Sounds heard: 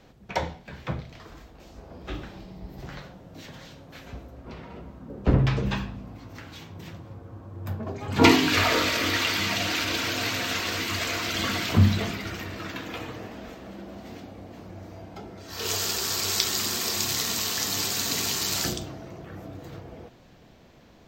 door open close, footsteps, running water, toilet flushing